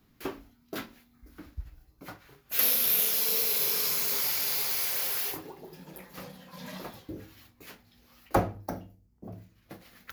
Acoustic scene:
restroom